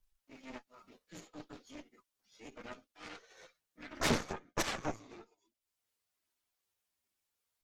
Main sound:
cough